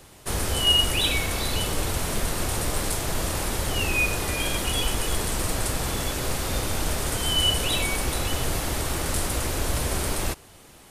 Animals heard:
Hermit Thrush